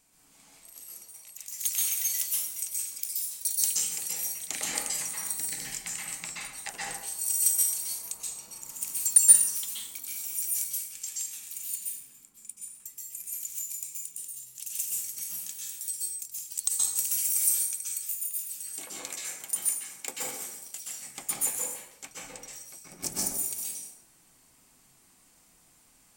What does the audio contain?
A bunch of key shaking, moving to find the good key, trying to put the key on the lock and finaly, it's work
a, door, key, keys, open, ring, shaking, trying